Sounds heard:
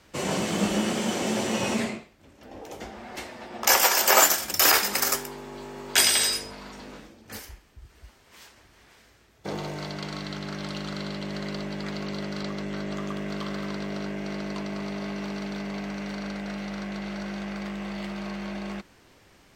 coffee machine, cutlery dishes, wardrobe drawer open close